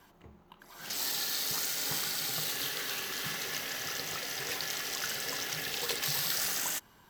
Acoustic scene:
restroom